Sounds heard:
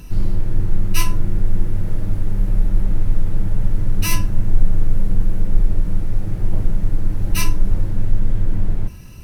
alarm